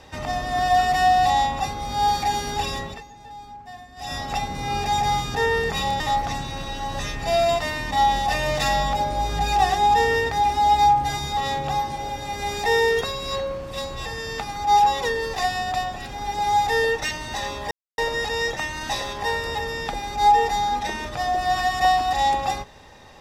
Chinese Violin - The Enchanted Sound of the Erhu
In Beijing's Donghuamen area, a blind man plays the Erhu (二胡) -mostly known as Chinese violin- on the sidewalk of Donganmen street -the street that connects with the East door of the Forbidden City.
A two-stringed bowed instrument, the Erhu produce one of the most characteristics sounds of China.
Transit noise behind, this direct recording was made with my old ZOOM. At the end, after a coin hit the can of the street musician, the man said, 谢谢 [xie,xie], thanks!